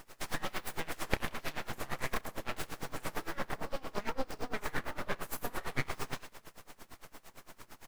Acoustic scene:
restaurant